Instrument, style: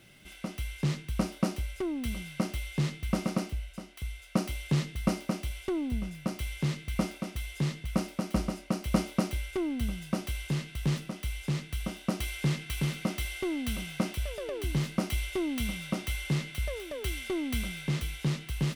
drum kit, afrocuban